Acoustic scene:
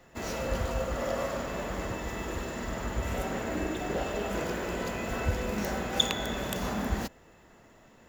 subway station